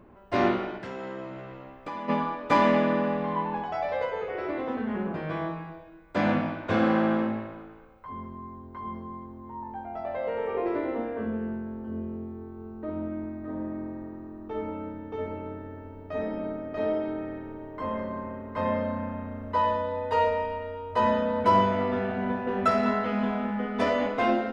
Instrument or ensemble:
solo piano